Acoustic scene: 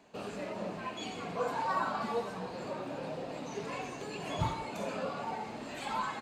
cafe